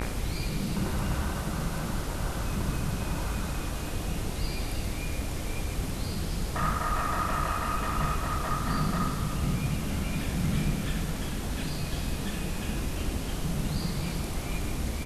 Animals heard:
Yellow-bellied Sapsucker